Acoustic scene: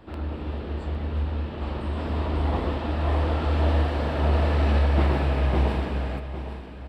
subway station